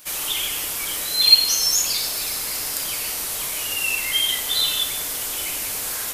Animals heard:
Hermit Thrush, Western Tanager